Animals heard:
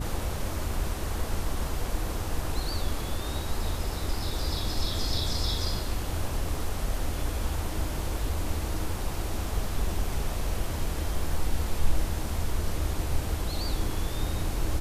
Eastern Wood pewee, Ovenbird